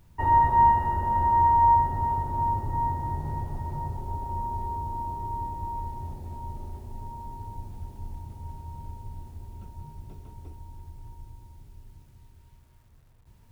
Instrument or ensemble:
grand piano